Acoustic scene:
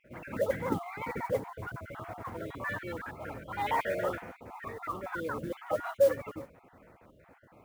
residential area